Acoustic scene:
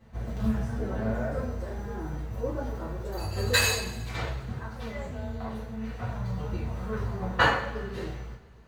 restaurant